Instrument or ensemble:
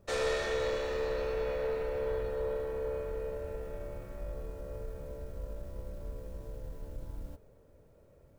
clash cymbals